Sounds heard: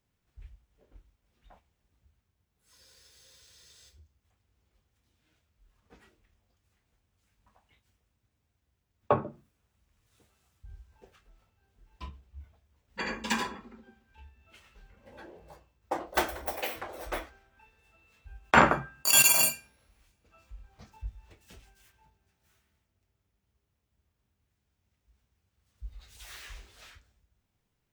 cutlery dishes, footsteps, phone ringing, running water